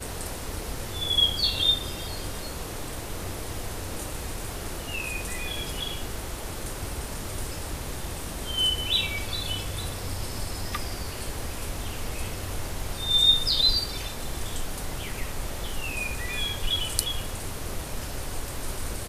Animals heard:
Black-headed Grosbeak, Hermit Thrush, Orange-crowned Warbler